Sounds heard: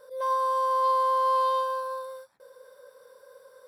female singing, singing, human voice